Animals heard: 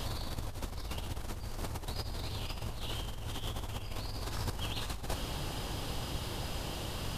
Eastern Phoebe, Hairy Woodpecker, Red-eyed Vireo, Scarlet Tanager